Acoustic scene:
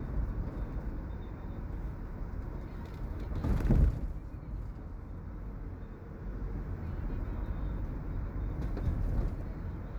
car